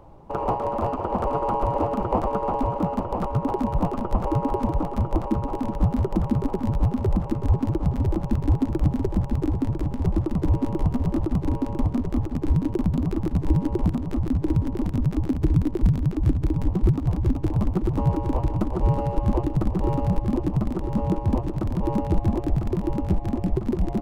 cricket like sound/atmo made with my reaktor ensemble "RmCricket"
ambient, synthetic